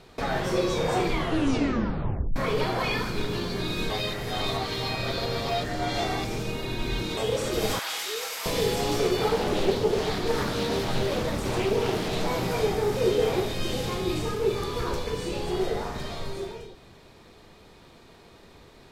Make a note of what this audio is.
Recorded with H2 in a Geant hypermart... One of the noisiest places I know. Loud electronic hawking & muzak loops to inspire consumption. Raw.
taiwan, field-recording